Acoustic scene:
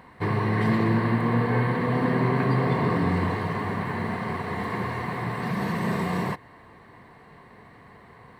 street